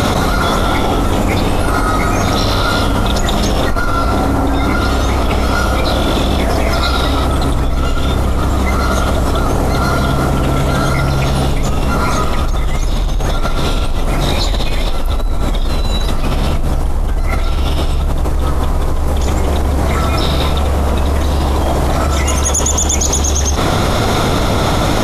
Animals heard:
Canada Goose, Downy Woodpecker, Red-winged Blackbird